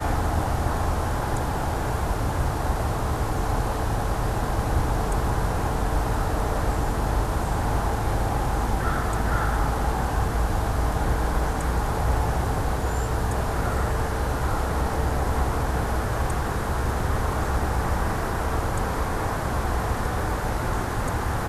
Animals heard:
American Crow